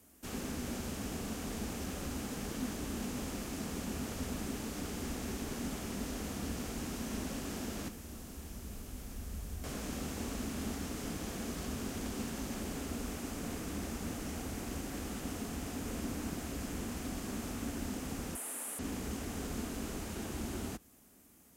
gory wodospad
The sound of a waterfall on a stream in Polish mountains - Pieniny